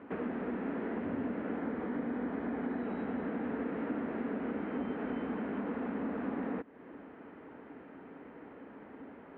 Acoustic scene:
subway station